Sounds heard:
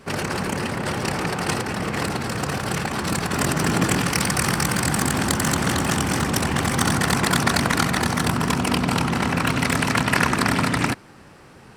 idling, aircraft, engine, vehicle